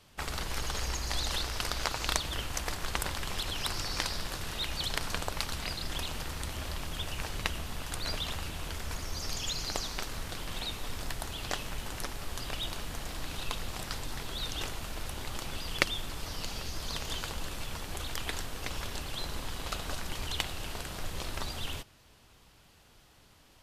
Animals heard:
Chestnut-sided Warbler, Red-eyed Vireo